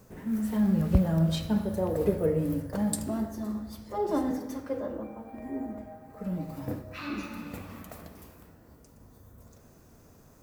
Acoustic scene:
elevator